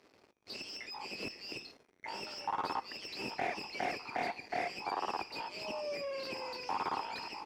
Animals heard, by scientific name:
Dendropsophus minutus, Phyllomedusa sauvagii, Physalaemus albonotatus, Pithecopus azureus, Scinax fuscovarius